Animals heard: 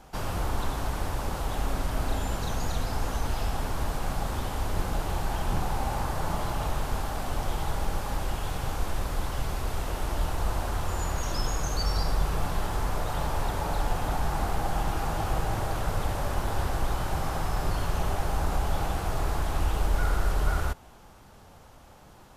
American Crow, Brown Creeper, Red-eyed Vireo